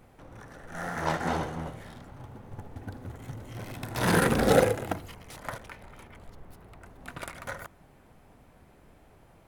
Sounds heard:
skateboard, vehicle